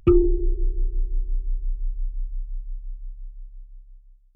tweezers boing 1
Tweezers recorded with a contact microphone.
close, contact, effect, fx, metal, microphone, sfx, sound, soundeffect, tweezers